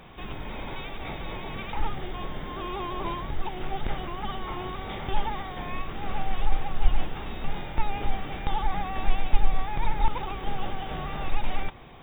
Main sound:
mosquito